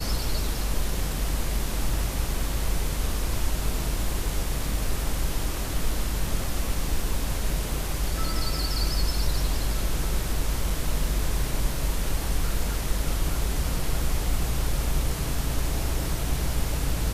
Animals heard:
Yellow-rumped Warbler